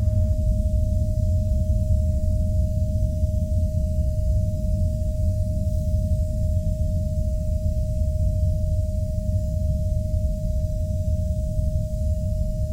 Bass - piano - final
It is a sample recorded with an electric bass, using M-AUDIO Maya 1010, in order to analyze its spectrum content
1010, baixo, bass, fraco, m-audio, maya, piano